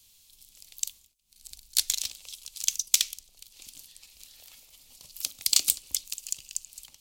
Breaking some bones (rib). Recorded with Zoom H4 + Rode NTG2.